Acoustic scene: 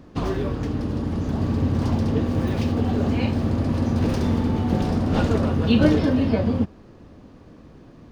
bus